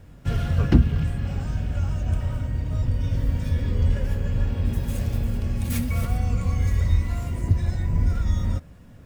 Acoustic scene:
car